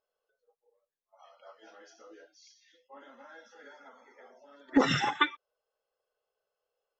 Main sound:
cough